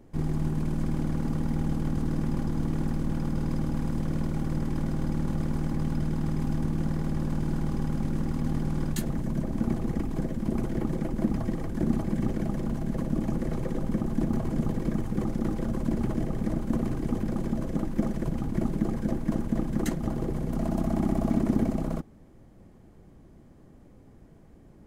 Rumbling AC
Recorded April 16th '10 using a M-audio microtrackII and their provided T-mic.
An air-conditioning unit with a very rough sound to it. In the middle of the recording I turn it off, then turn it to a higher fan speed, which seems to get the motor running more smoothly, then end with it back at it's bubbling and gurgling lowest setting.